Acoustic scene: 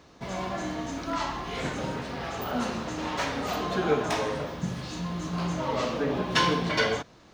cafe